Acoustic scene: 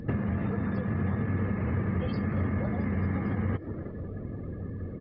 subway